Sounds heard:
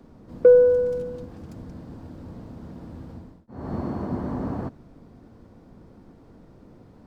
fixed-wing aircraft and airplane, aircraft, vehicle